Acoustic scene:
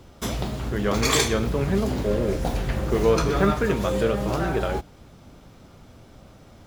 restaurant